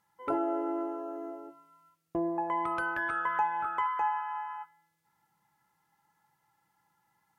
Background or interlude.
ambience, atmospheric, background, Bright, Child-like, high, Melodic, Movie, pattern, Playful, Repeating, Sweet